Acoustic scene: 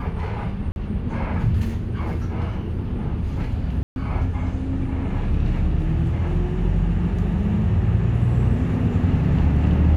bus